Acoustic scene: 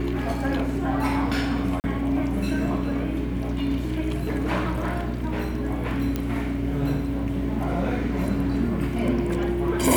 restaurant